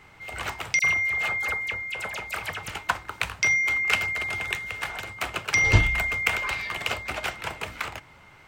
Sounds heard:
door open close, keyboard typing, phone ringing